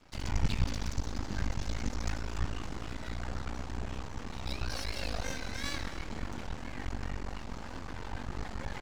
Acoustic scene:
park